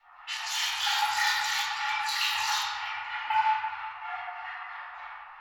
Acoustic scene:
restroom